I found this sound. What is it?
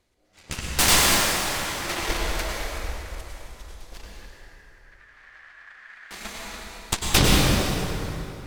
8 porta lavabo
Grabación del sonido que hace una puerta al abrir y cerrar del campus Upf-Poblenou. Grabado con Zoom H2 y editado con Audacity.
Recording of the sound of a door in Upf-Poblenou Campus. Recorded with Zoom H2 and edited with Audacity.